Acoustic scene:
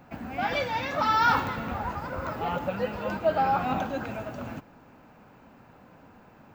residential area